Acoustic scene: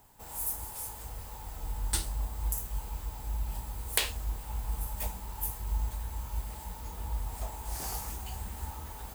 kitchen